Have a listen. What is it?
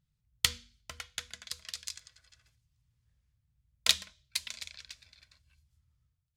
Dropping a small tennis racquet on a concrete floor. Other movements of me picking it up too.
racquet, concrete